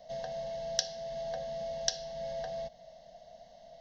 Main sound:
valve